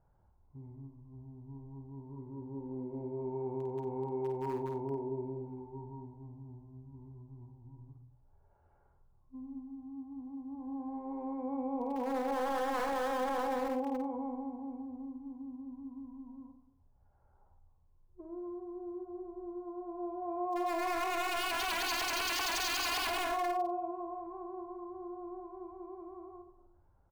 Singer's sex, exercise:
male, long tones